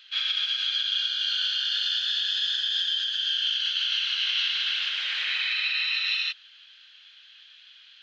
Here's something different. With my InterSound Dimensional Recorder, I caught the sound of some poor tortured soul in Purgatory. This thing is way cool, as all it needs are coordinates to the exact spot in the hereafter you want to pick up sound in. I feel for this guy, I really do...
(Actually mastered in FL Studio via Pauls Sound Stretch - I took the actual fighting part. I wish you didn't have to write this, as it ruins the mystique I was going for...)